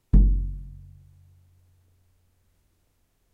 Nagra ARES BB+ & 2 Schoeps CMC 5U 2011.
bass drum hit on the hand
drum, bass, hand